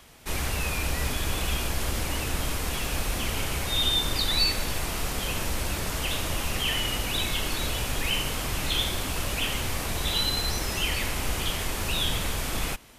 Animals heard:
American Robin, Hermit Thrush